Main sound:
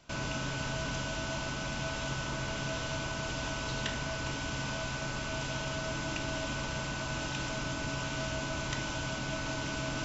pump